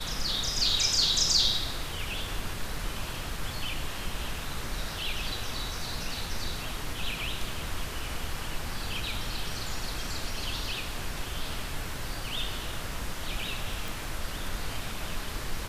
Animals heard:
Blackburnian Warbler, Ovenbird, Red-eyed Vireo